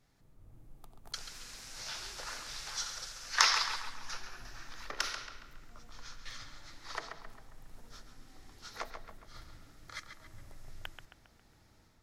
Sonic Snaps GEMSEtoy 30
sonic, sounds